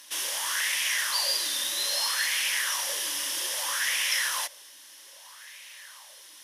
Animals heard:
Eastern Wood pewee, Hermit Thrush